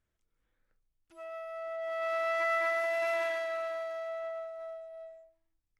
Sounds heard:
wind instrument and woodwind instrument, musical instrument, music